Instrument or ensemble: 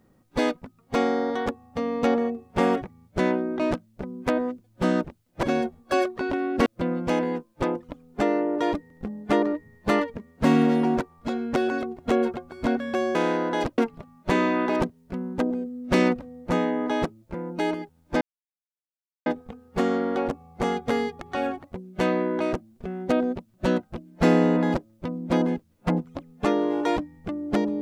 acoustic guitar